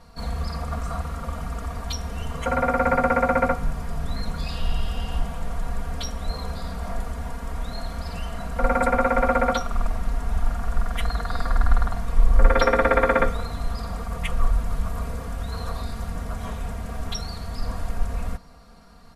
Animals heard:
Common Grackle, Eastern Phoebe, Red-winged Blackbird, unidentified bird